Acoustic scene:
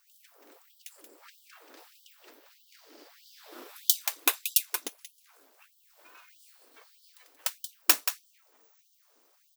kitchen